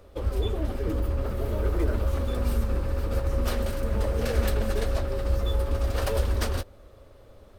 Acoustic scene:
bus